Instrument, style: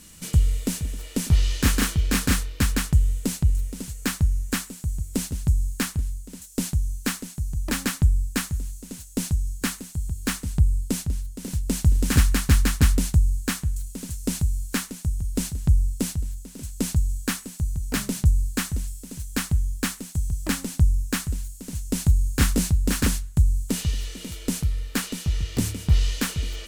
drum kit, afrobeat